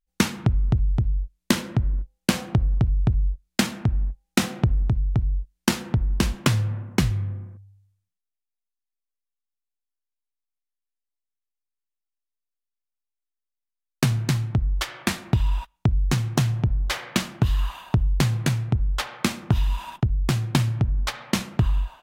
Time of the season Parte A
Drum Part A of "Time of the Season" made with my trusty elektron machinedrum uw
Drums, Electronic, elektron